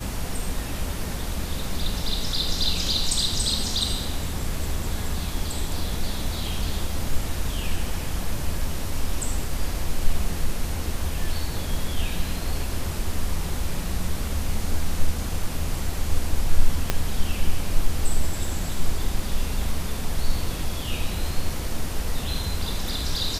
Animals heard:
Eastern Wood pewee, Ovenbird, Veery